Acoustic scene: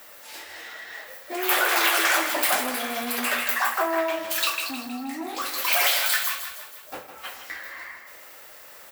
restroom